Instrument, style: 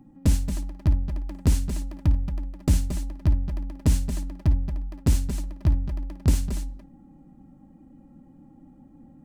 drum kit, rock